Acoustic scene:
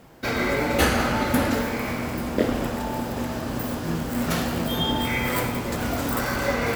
subway station